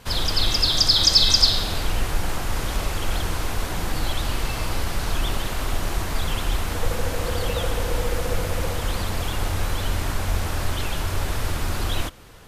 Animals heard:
Ovenbird, Pileated Woodpecker, Red-breasted Nuthatch, Red-eyed Vireo